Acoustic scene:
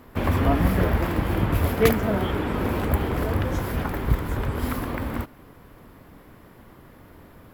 residential area